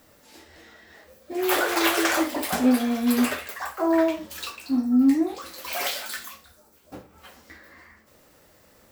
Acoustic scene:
restroom